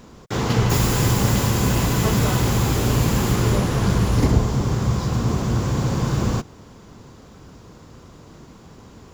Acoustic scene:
subway